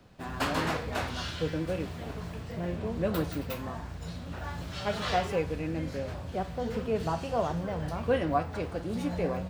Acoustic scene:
restaurant